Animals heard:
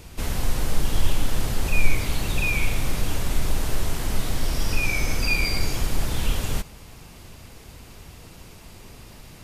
Black-throated Green Warbler, Red-eyed Vireo, Tufted Titmouse